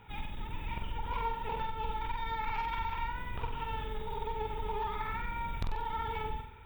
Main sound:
mosquito